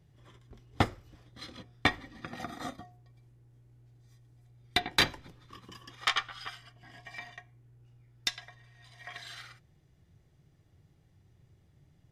sorting thru some clay tiles with a bit of dirt